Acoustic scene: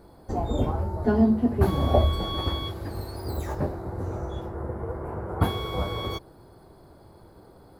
bus